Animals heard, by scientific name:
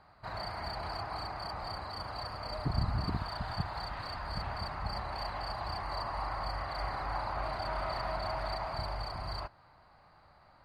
Gryllus campestris